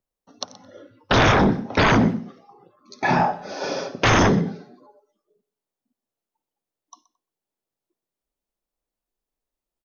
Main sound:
throat clearing